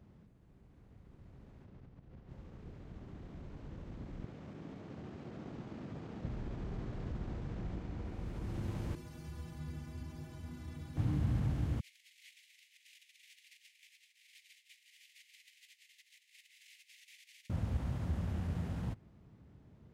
Custom ambiance sound. Made in Audacity.
aftermath, ambiance, blow, cloudy, eerie, ghost, rainy, shuttle, somber, space, suspence, town, whispy, wind